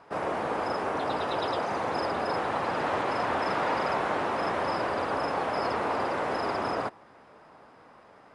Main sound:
wind